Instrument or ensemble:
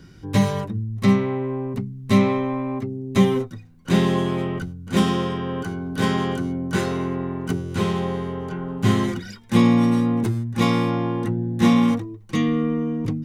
acoustic guitar